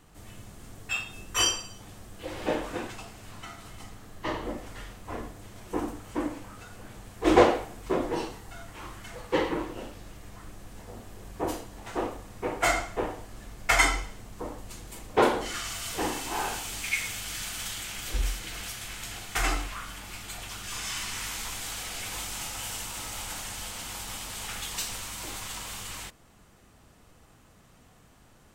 Kitchen noises microwave
6 minutes 20 secs of Lunch time Kitchen noises with cooking eggs, microwave open close and use, gas hiss, mugs clings, light washing up noises open drawers reset pans, cups and mugs
clings, cooking, eggs, gas, hiss, Kitchen, microwave, mugs, up, washing